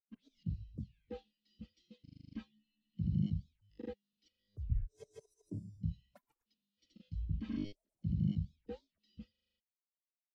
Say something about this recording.
- REC 190bpm 2020-08-23 12.03.31
loops, drum, beats, breaks, amen